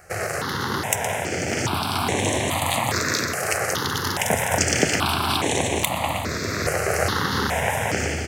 20091216.coming.back
Squeaking door opens, then I walk under heavy rain. Mostly noise of drops falling on umbrella, clicks of a lighter. Shure WL183 capsules, Fel preamp, Olympus LS10 recorder. Registered during the filming of the documentary 'El caracol y el laberinto' (The Snail and the labyrinth), directed by Wilson Osorio for Minimal Films